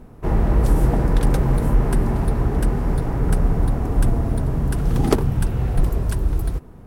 This was recorded on a Marantz PMD620 digital audio recorder using its internal mics. This clip is simply the sounds my car makes while I'm driving it.